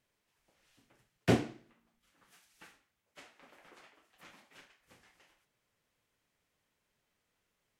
stamp post office mail
I needed the sound of stamping letters in a post office. (for background use)
I could not find any good, so i made this.
I used to work in a postoffice, and i think the sound is pretty close.
Nagra Ares M with improved XY mic.
I used a little (-6dB) iZotope2 NR
letter, mail, office, post, stamp, stamping